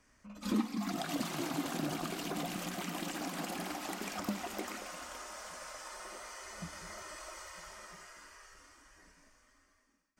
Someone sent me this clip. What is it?
Just sounds of toilet. Recorded on Blue Yeti.
toilet, bathroom, water